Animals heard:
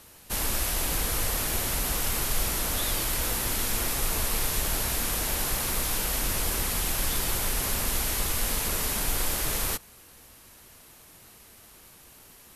Hawaii Amakihi